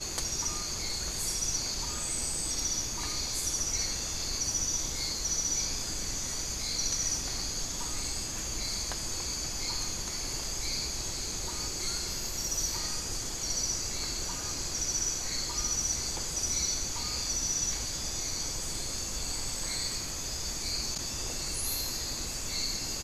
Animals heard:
unidentified bird